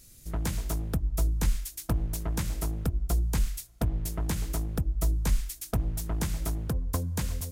Made music clip with Music Maker Jam